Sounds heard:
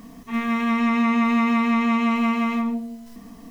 bowed string instrument, musical instrument, music